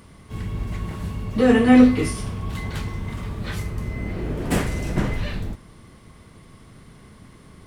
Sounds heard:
subway and metro and underground, rail transport, vehicle